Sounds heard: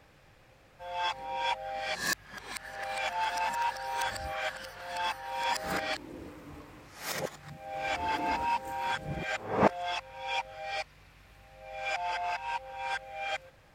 cutlery dishes, phone ringing, wardrobe drawer open close